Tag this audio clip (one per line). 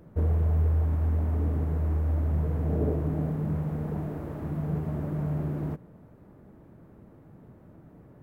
night
plane